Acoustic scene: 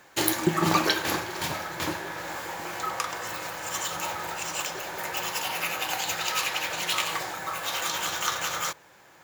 restroom